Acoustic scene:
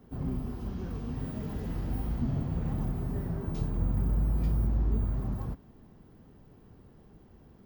bus